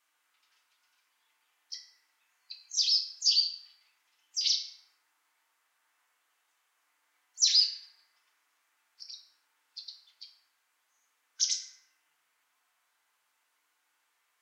A stereo field-recording of a Pied Wagtail (Motacilla alba).Edited for traffic noise. Rode NT-4 > FEL battery pre-amp > Zoom H2 line in.
bird, field-recording, motacilla-alba, pied-wagtail, stereo, xy